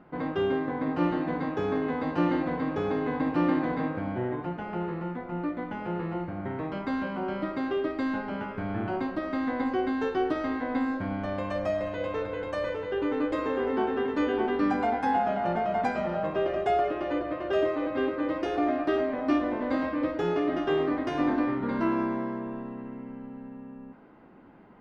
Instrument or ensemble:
solo piano